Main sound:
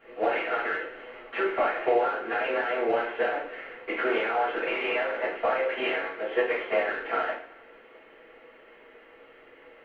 beep or bleep